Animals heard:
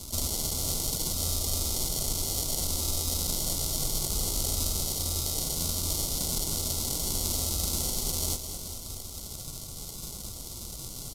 Red-winged Blackbird